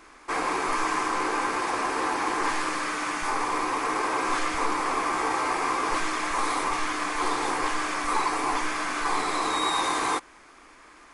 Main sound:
vacuum cleaner